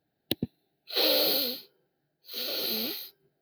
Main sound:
sniff